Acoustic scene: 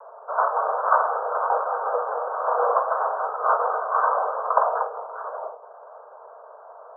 kitchen